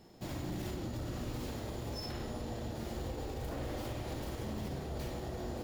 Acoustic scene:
elevator